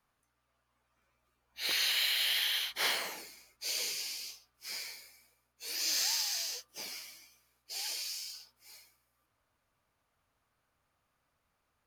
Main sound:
sigh